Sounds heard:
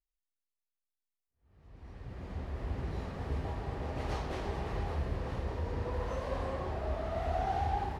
train, rail transport, vehicle